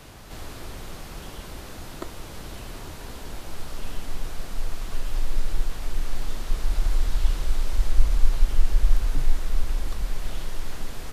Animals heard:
Red-eyed Vireo